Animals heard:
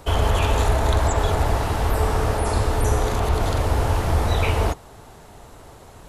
Gray Catbird, Scarlet Tanager, unidentified bird